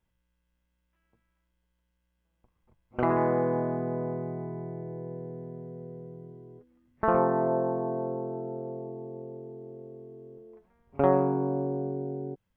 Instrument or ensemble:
electric guitar